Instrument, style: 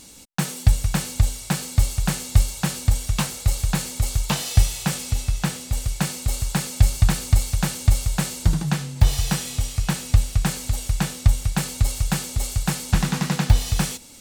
drum kit, jazz